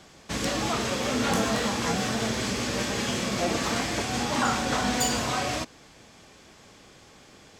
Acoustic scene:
cafe